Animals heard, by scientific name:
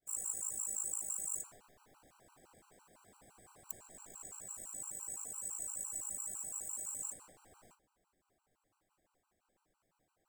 Tettigonia cantans